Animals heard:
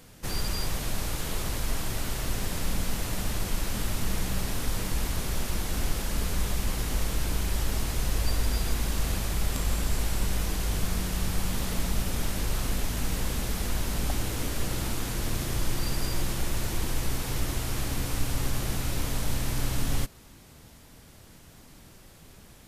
Black-throated Green Warbler, Golden-crowned Kinglet